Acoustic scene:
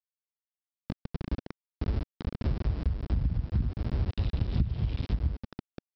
residential area